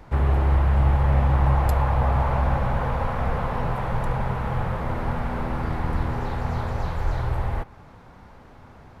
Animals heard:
Ovenbird